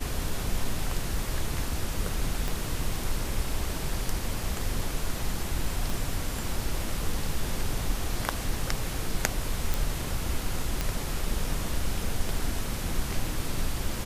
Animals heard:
Golden-crowned Kinglet